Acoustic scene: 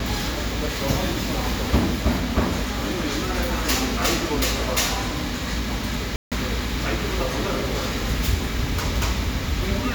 cafe